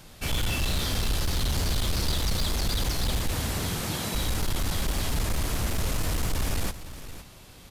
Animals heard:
Black-capped Chickadee, Ovenbird, Swainson's Thrush